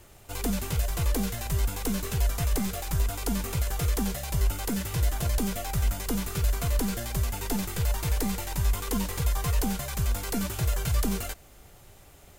Weird electronic loop
Created with sequenced instruments within Logic Pro X.
dnb, drum-and-bass, edm, electronic, heavy, loop, loops, music